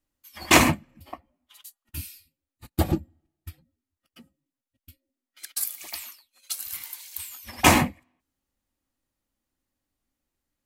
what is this
Hydraulic Suction-Sound of a Train-Toilet
"Flushing" a toilet on a train.
Airplane, Bathroom, Flush, Hiss, Hydraulic, Restroom, Suck, Suction, Toilet, Train